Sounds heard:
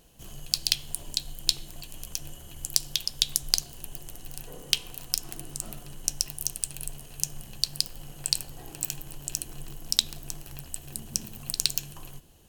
sink (filling or washing), domestic sounds and home sounds